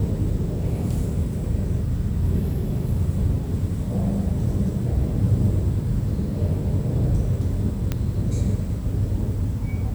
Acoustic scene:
elevator